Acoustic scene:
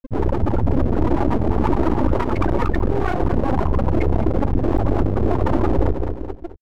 residential area